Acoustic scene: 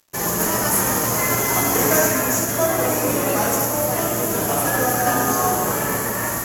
cafe